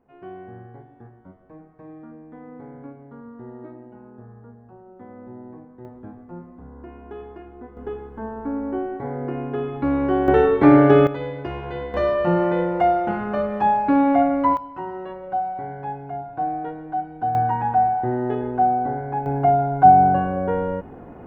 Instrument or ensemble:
solo piano